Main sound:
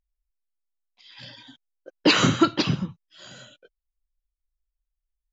cough